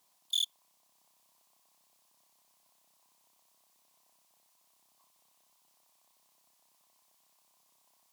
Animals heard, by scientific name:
Eugryllodes pipiens